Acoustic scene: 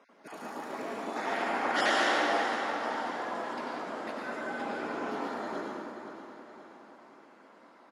residential area